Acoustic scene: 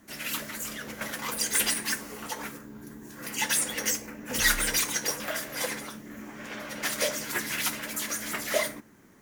kitchen